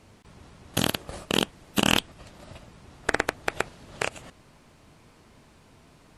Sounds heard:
fart